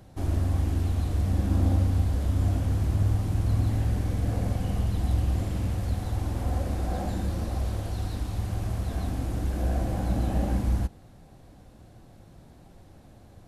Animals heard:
American Goldfinch